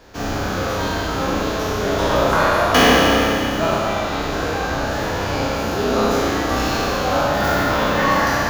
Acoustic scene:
restaurant